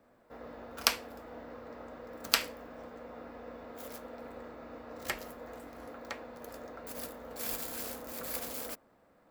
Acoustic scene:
kitchen